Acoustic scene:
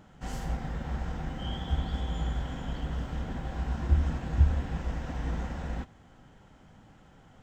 residential area